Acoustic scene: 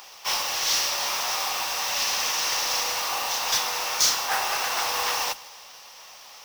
elevator